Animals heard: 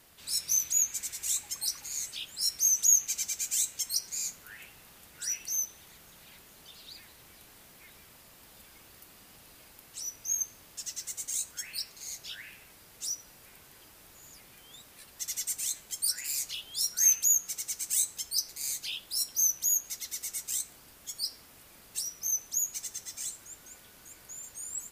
African Gray Flycatcher